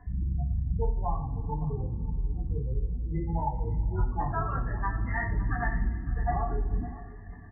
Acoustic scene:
car